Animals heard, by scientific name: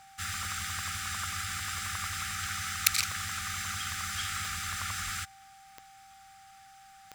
Poecilimon tessellatus